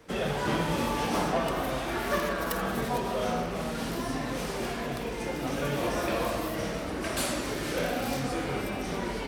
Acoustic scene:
cafe